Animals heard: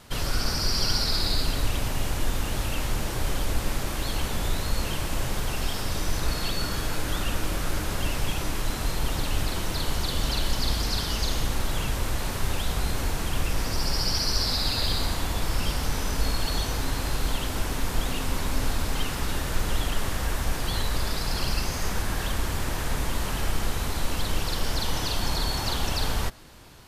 American Crow, Black-throated Blue Warbler, Black-throated Green Warbler, Eastern Wood pewee, Ovenbird, Pine Warbler, Red-eyed Vireo